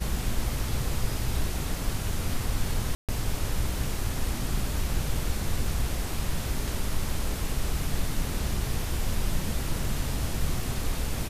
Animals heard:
Black-throated Green Warbler